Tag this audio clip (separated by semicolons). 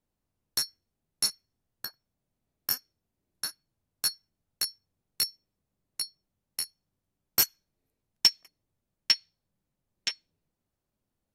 clinking; tink; glass; toast; shot-glass; clink; bottle